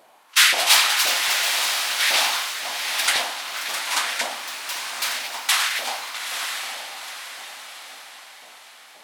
Scrap Metal Rummaging
Bang, Boom, Crash, Friction, Hit, Impact, Metal, Plastic, Smash, Steel, Tool, Tools